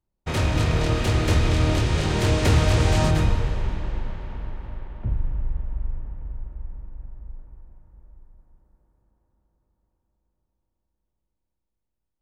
Cinematic Music-07
Cinematic, Film